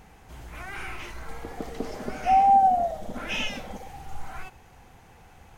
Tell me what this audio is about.
A night time woodland with animals and owls used as a spooky wood scene.